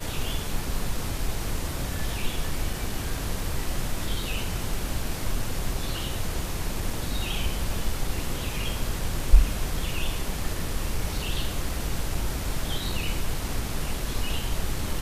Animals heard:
Hermit Thrush, Red-eyed Vireo